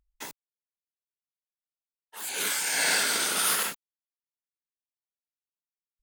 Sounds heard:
writing, domestic sounds and home sounds